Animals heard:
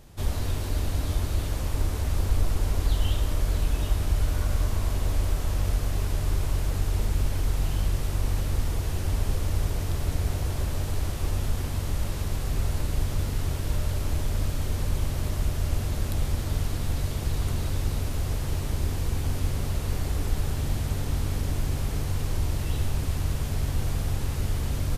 Ovenbird, Red-eyed Vireo, Wild Turkey